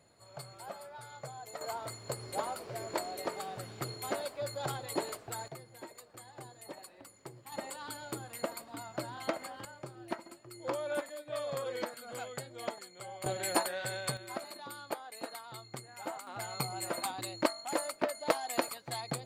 Hare Krishnas up close
Recorded on Marantz PMD661 with Rode NTG-2.
Two Hare Krishnas get up close while chanting in London on a busy afternoon.